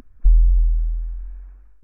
low thump
A low booming bass hit. Started life as a drop of water. Everything went downhill from there.
bass, beat, boom, deep, drip, drum, hit, kick, low, percussion, rumble, sub, thump